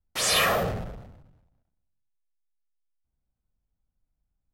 This is a sound effect I created using Bfxr.
future, game, motion, sci-fi, videogame